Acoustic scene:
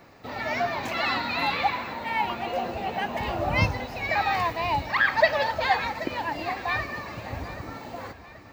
residential area